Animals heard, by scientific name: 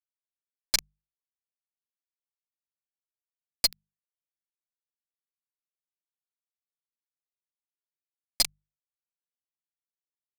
Leptophyes punctatissima